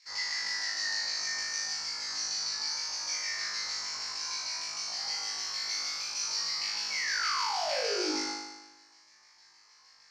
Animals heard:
Black-faced Antthrush, Dusky-capped Greenlet, Dusky-throated Antshrike, Fasciated Antshrike, Hauxwell's Thrush, Screaming Piha, unidentified bird